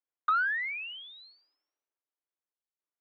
EH CRASH DRUM77
electro harmonix crash drum
crash, drum, electro, harmonix